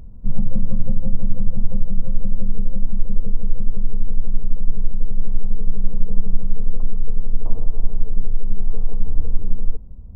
Drone sounds that are Intense and scary. Super Deep Bass.
nightmare, spectre, spooky, moan, Halloween, growl, Drone, evil, greoan, horror, devil, fearful, ambiance, demon, zoltok, professional, pure, sinister, hd, phantom, intence, quality, high, ambience, fear, besthorror, ghost, scary